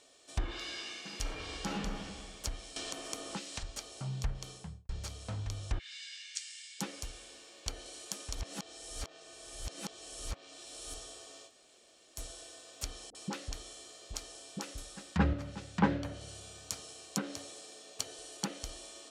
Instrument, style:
drum kit, jazz